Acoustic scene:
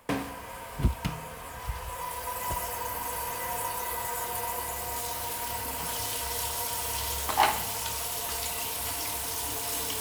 restroom